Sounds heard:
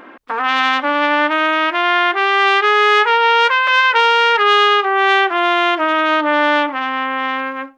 trumpet, brass instrument, musical instrument, music